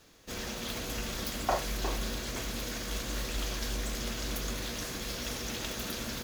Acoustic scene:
kitchen